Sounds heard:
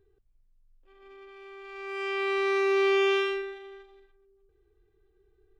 bowed string instrument, musical instrument, music